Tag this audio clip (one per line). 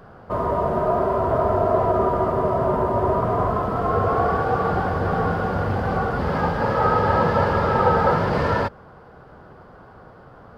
weather
field-recording
whistle
wind
interior